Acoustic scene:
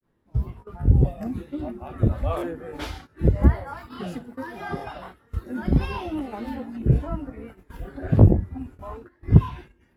park